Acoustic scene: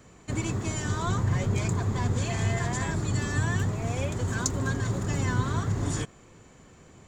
car